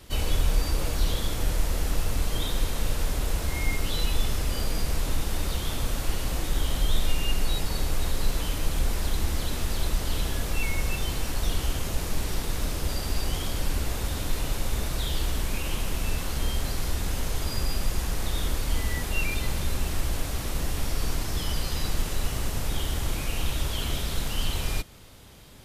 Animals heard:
Black-throated Green Warbler, Hermit Thrush, Ovenbird, Red-eyed Vireo